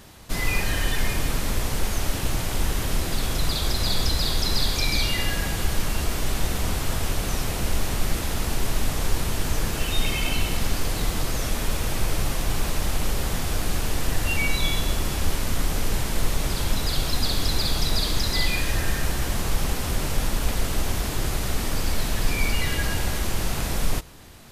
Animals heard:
Common Yellowthroat, Ovenbird, Wood Thrush